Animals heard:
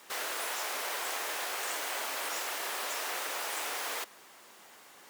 Red-eyed Vireo